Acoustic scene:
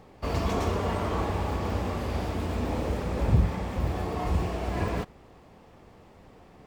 subway station